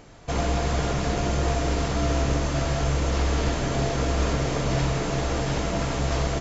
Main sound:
fan